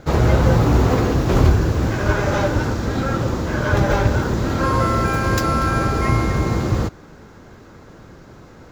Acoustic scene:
subway